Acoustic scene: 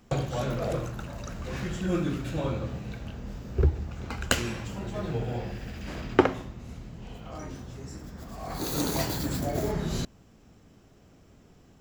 restaurant